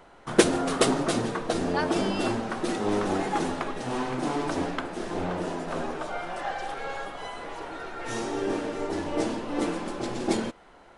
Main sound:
shout